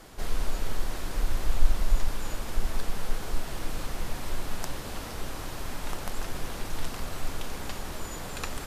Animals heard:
Golden-crowned Kinglet